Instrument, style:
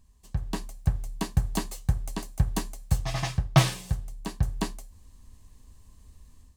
drum kit, latin